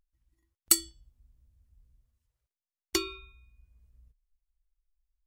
Metal Bottle
The sound of a metal water bottle being tapped and shook both with and without water.
bottle, clang, drips, metal, tapping, water